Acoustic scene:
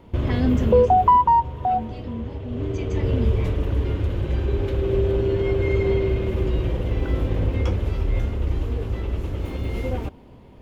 bus